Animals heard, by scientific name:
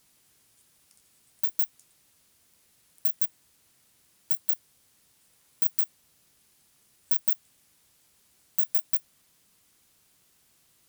Poecilimon zimmeri